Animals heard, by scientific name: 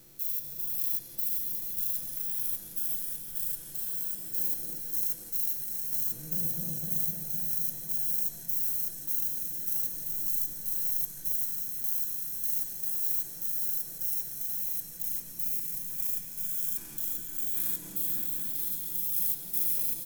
Metrioptera brachyptera